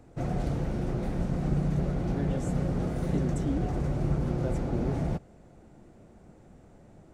Room Tone - Laundromat at Night
This recording was recorded on an iphone. Centralized in the laundromat.
Minimal washer use, mainly dryers going.
There are some distant conversations happening and people walking past.